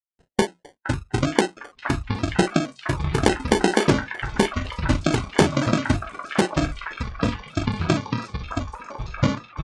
just a short drum loop :)